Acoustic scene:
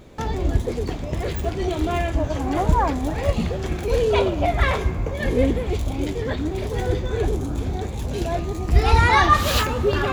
residential area